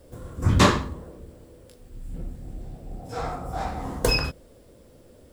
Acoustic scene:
elevator